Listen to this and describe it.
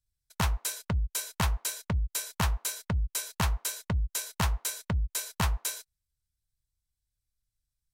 Dance Beat
I hope this is usable.
Made in FL Studio 12.
Tempo: 120bpm.
electro, loop, drums, beat